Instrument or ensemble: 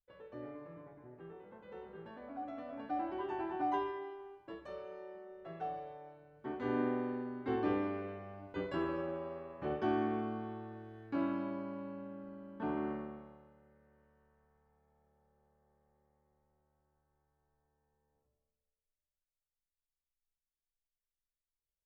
solo piano